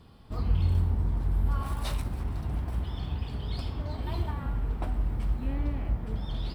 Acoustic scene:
park